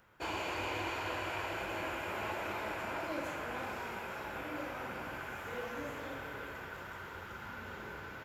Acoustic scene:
subway station